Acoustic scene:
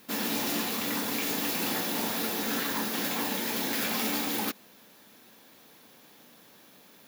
restroom